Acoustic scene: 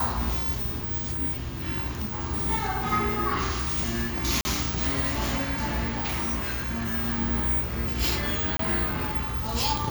restaurant